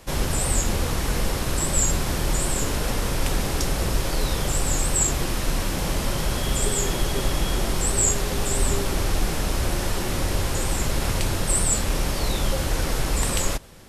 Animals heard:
unidentified bird